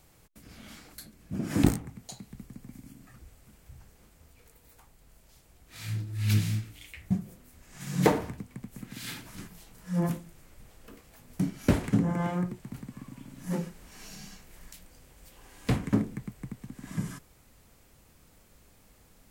mesa golpe / hit table
knock, wood